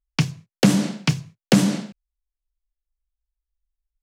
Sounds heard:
bass drum, snare drum, drum, percussion, musical instrument, music